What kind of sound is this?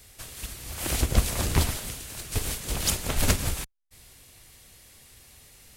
sound of clothes moving
Garcia, clothes, moving, music152